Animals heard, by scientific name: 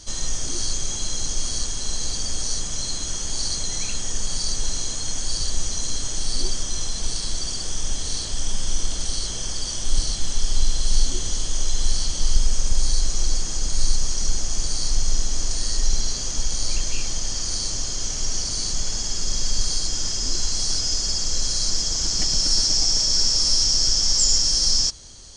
Leptodactylus latrans